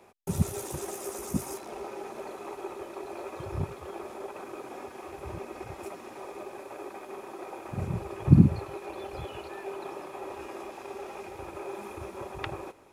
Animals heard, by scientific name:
Chorthippus bornhalmi